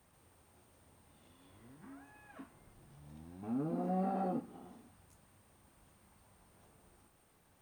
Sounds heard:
livestock and farm animals and working animals, animal